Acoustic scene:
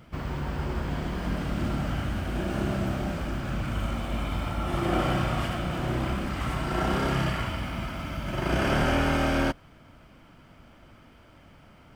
residential area